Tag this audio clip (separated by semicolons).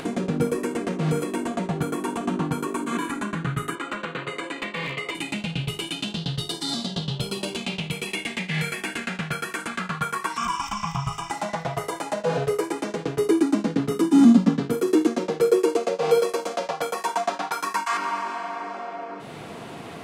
intro; fantasy; loop; computer; robot; intresting; mystery; marvel; wave; Arcade; game; electronics